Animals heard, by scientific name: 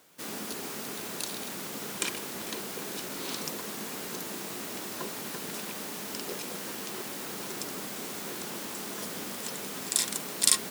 Poecilimon nonveilleri